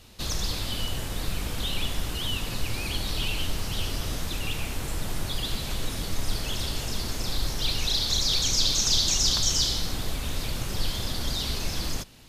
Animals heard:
Mourning Warbler, Ovenbird, Red-eyed Vireo, Scarlet Tanager